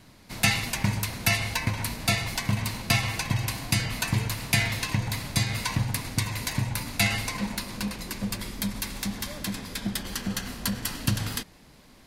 Street drummer recorded in Cologne
town, koln, soundscape, people, atmosphere, general-noise, field-recording, ambient, ambiance, noise, city, ambience, street, traffic, drummer, cologne